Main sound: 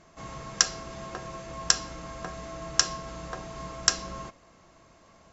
valve